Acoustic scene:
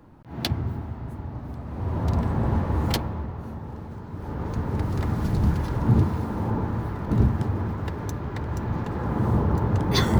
car